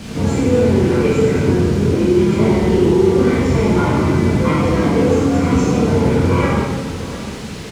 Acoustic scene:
subway station